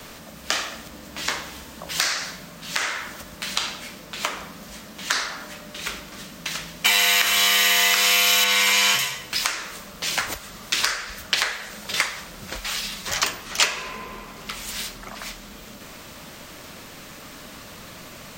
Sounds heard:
bell ringing, door open close, footsteps